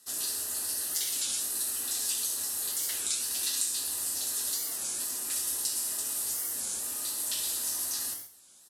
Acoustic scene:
restroom